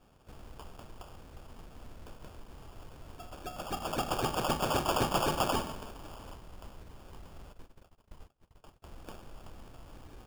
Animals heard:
Golden-crowned Kinglet, Hairy Woodpecker, Ovenbird